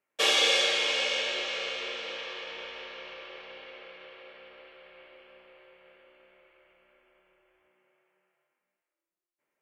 Multisampled 20 inch Istanbul Mehmet ride cymbal sampled using stereo PZM overhead mics. The bow and wash samples are meant to be layered to provide different velocity strokes.
stereo, cymbal, drums